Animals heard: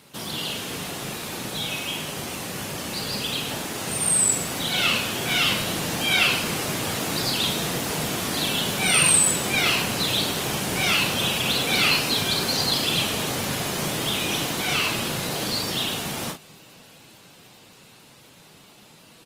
American Robin, Blue Jay, Common Yellowthroat, Red-eyed Vireo